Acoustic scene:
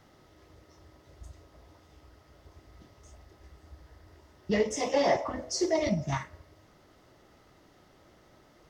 subway